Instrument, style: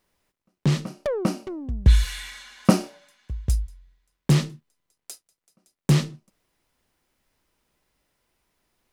drum kit, rock